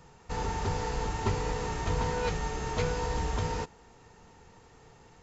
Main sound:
slide rail